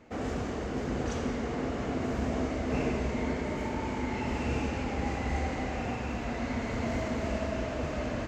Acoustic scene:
subway station